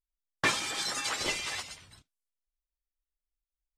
window breaking
the sound of a window shattering
shatter, broken, glass, window, break